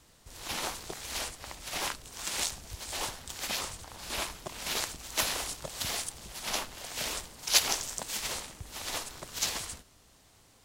Walking through grass.